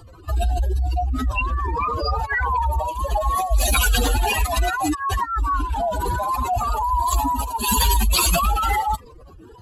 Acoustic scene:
park